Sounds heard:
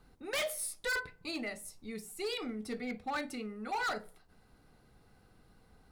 yell, shout, human voice